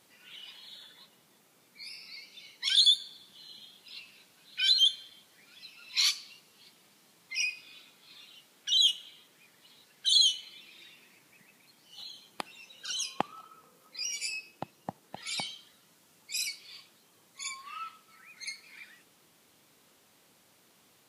A sound of bird tweets and chirps.